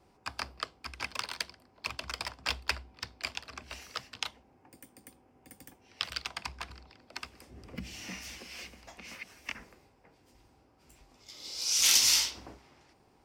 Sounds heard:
keyboard typing